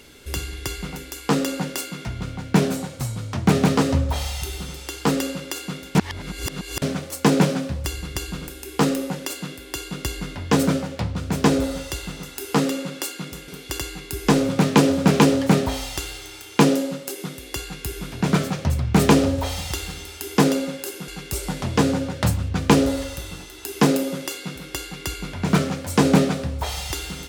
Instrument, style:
drum kit, afrocuban